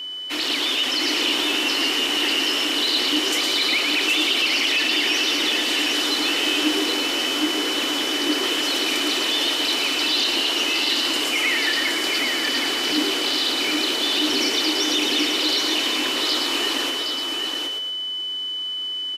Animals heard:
Brimstone Canary